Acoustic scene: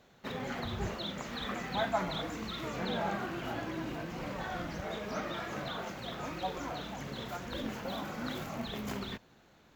park